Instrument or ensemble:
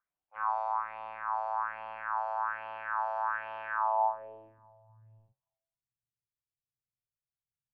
accordion